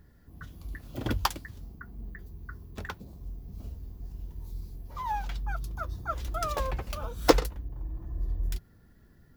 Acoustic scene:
car